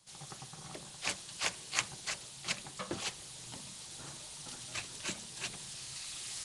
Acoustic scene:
kitchen